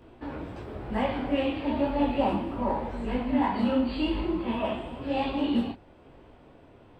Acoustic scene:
subway station